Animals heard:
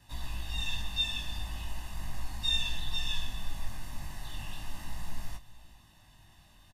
Blue Jay, Ovenbird, Red-eyed Vireo